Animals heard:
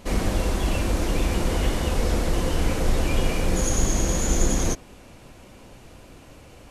American Robin, Downy Woodpecker